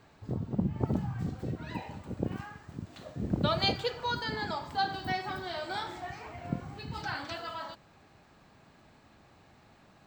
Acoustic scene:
park